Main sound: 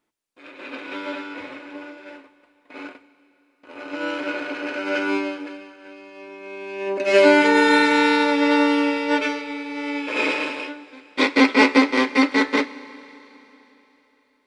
violin